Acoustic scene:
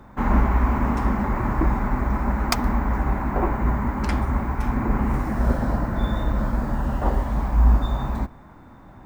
residential area